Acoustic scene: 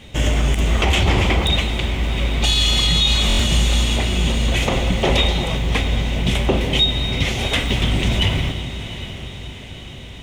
bus